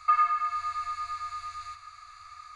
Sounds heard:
keyboard (musical), musical instrument, music